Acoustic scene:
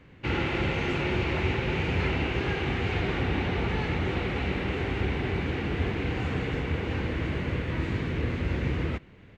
subway station